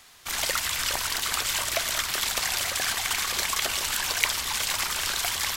Melted snow 081115T2155
This recording was made 15 Nov 2008 at 21:55 when I was walking my dog. At a distance I heard running (melted) water so I took my H2 and went to the place where the sound originated from. Recorded at GPS coordinates N59 16.303 E18 04.460.
water, field-recording, flow